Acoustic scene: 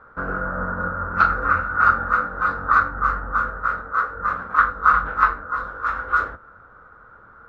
restroom